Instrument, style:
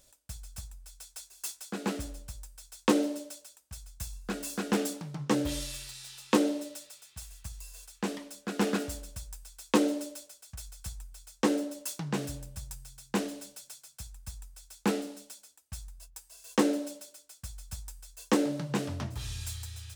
drum kit, rock